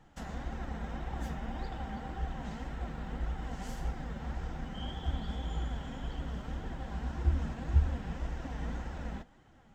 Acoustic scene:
residential area